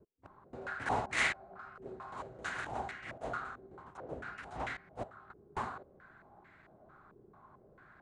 I did this by rattling a pet pen - one of those fold-out railing things you use to keep pets such as rabbits enclosed. I was doing it for a video of some rioters shaking and pushing over some hoarding on riot police. The final sound is louder. I did this by throwing the railings onto a pile of newspapers. recorded on my ipod touch using a blue mikey microphone. I took the recording down an octave on cubase to make it sound bigger.